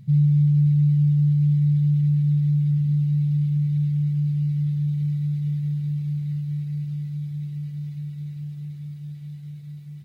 Dist Chr A&D 5th fret up
A (5th) string 5th fret, and the D (4th) string 5th fret. Up strum.
rhythm-guitar, rhythm, guitar-chords, distortion, chords, distorted, distorted-guitar, guitar